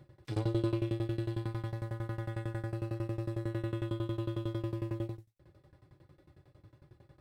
Wrapping paper center tube, blown perpendicular to true north at a 47 degree rising angle recorded direct to PC via cheap realistic dynamic mic with one eye closed at 71 degrees Fahrenheit.
cardboard, didj, doot, horn, trumpet, tube